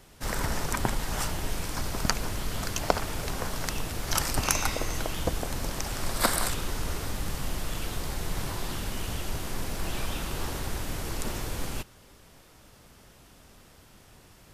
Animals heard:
Red-eyed Vireo